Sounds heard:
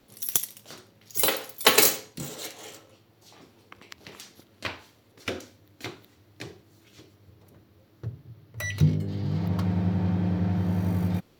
footsteps, keychain, microwave